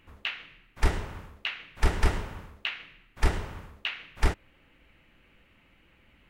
a groove in 12/8 built from a slamming refrigerator sound and a cue ball hit on the pool table. at 150bpm
12, 150bpm, 8, ball, cue, fridge, refridgerator